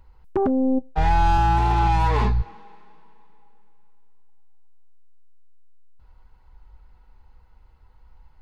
Synthesized version of drone siren from Oblivion (2013) movie.
This is a funny one.
Synth: U-HE Zebra
Processing: none
Sample: cow's lowing
Processing: distortion, time-stretch, pitch correction, reverberation
cow, oblivion, ui, blip, communication, drone, processed, signal